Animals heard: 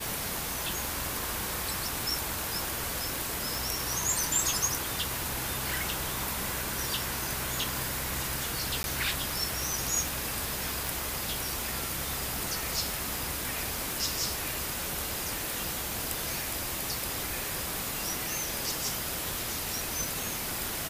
Mariqua Sunbird